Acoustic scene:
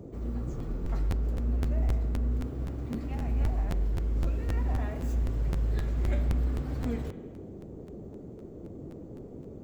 bus